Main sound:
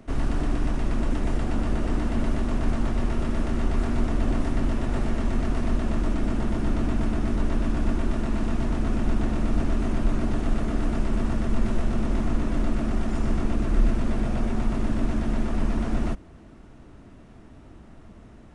washing machine